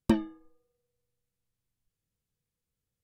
hit - peanut can 15
Striking an empty can of peanuts.